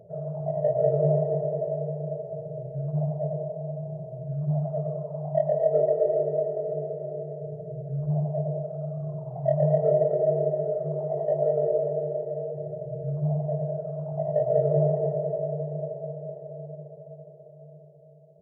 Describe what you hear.
Could be an undersea creature or alien type. I was imagining some sort of echolocation. Enjoy!
Made in FL Studio 10